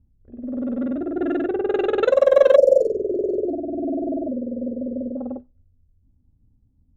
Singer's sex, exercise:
female, arpeggios